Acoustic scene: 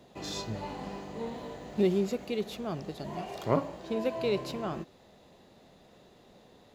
cafe